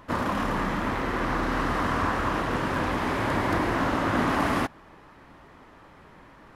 Residential - Traffic - Street - Close Perspective
Ambience, Residential, Street, Traffic